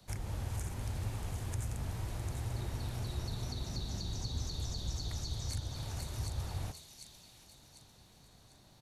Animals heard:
Ovenbird